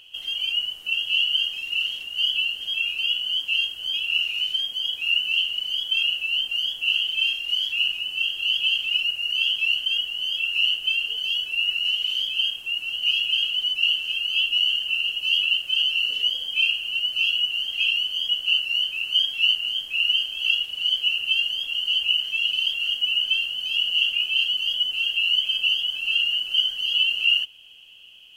These were recorded May 26 2007, about two weeks after the first spring peepers (Pseudacris crucifer) were heard in the area. A dog in a distant garden can be heard barking a couple of times in this recording, but if anyone needs a clean recording I can probably find another, similar-length section of the original without extraneous sound. Or it could probably be edited out without too much trouble.
spring-peepers, tree-frogs, forest, night, pseudacris-crucifer, cape-breton